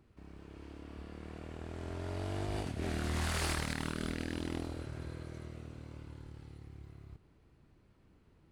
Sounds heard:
motorcycle, engine, motor vehicle (road), vehicle